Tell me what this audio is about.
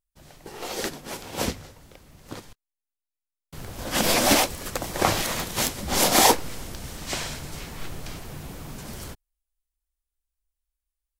soil 15d darkshoes onoff
Taking dark shoes on/off on soil. Recorded with a ZOOM H2 in a basement of a house: a wooden container placed on a carpet filled with soil. Normalized with Audacity.
footstep, footsteps, step, steps